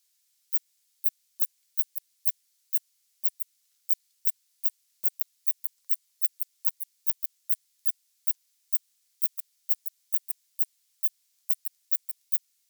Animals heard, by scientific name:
Phaneroptera falcata